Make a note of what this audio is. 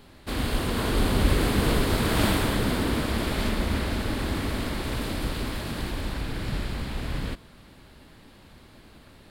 porto 19-05-14 quiet to moderate waves on rock beach 10m from surf break
Quiet day, close recording of the breaking waves.